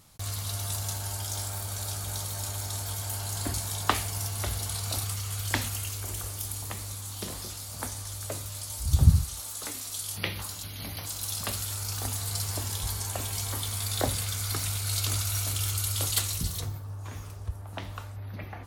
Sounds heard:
footsteps, microwave, running water